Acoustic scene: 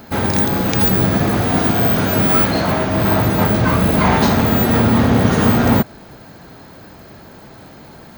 bus